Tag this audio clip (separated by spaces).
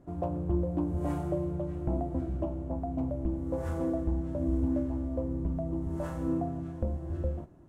emotional chill